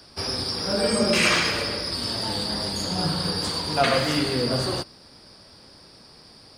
Tornado Gym guys working out arabic voices and weights clang roomy4 small perspective Gaza 2016
arabic, guys, gym, out, weights, working